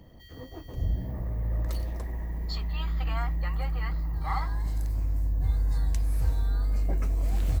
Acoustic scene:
car